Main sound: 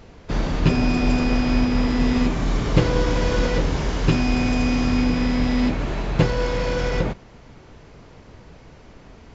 slide rail